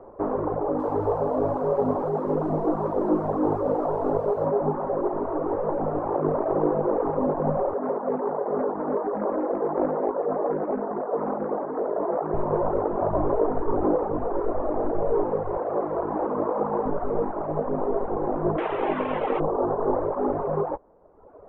An ambient sound from the Sokobanned project.